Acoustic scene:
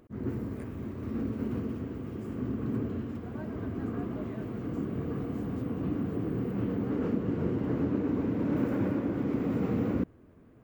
subway